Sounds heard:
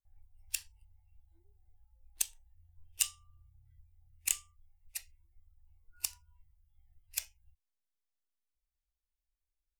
fire